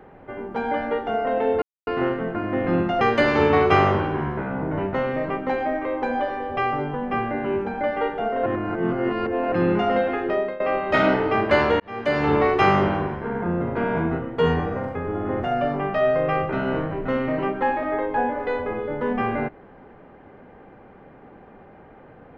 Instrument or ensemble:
solo piano